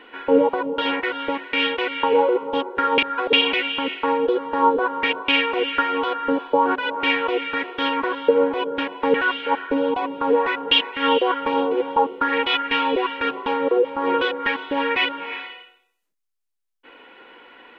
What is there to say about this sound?
Happy synth loop made with a Korg Triton. Delay and reverb added.
happy, keyboard, loop, music, synth